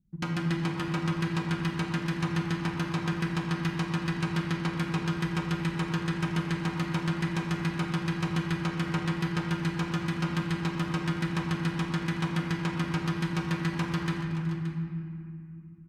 Some recordings using my modular synth (with Mungo W0 in the core)
Mungo, Synth